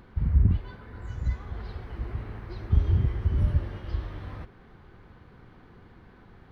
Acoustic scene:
residential area